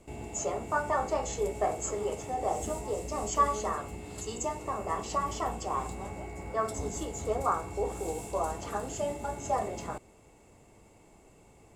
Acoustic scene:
subway